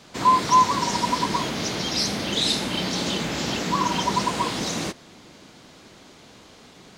Stereo Recording 5 minutes of ambiance sound from Samutprakarn Thailand at 07:15am by Pair of Superlux condensers microphone through EMU-404 with EQ Adjustment to reduce noisy from this cheapest MIC.